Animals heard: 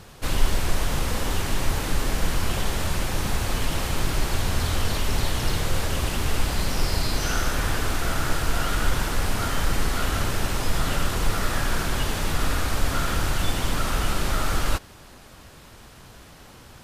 American Crow, Black-throated Blue Warbler, Ovenbird, Red-eyed Vireo